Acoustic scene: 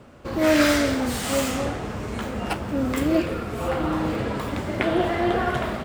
subway station